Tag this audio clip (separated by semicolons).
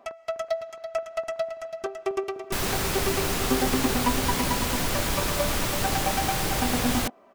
electronica; acid; dance; synth; trance